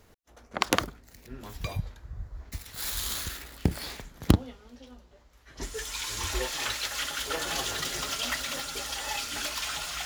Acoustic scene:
kitchen